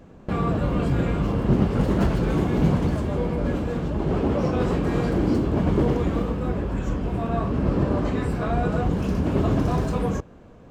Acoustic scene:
subway